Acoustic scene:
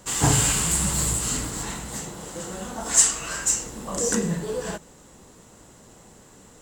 elevator